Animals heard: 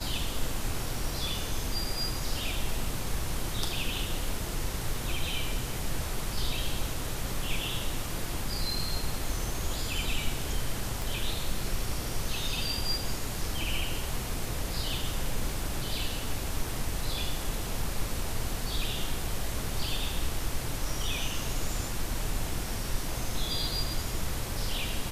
Black-throated Green Warbler, Red-eyed Vireo, Unknown